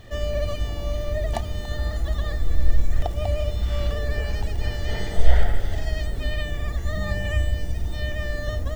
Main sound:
mosquito